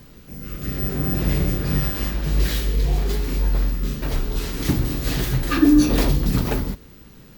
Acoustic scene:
elevator